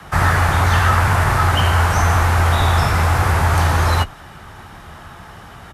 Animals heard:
Gray Catbird